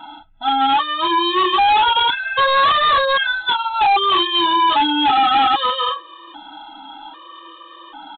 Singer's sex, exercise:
female, scales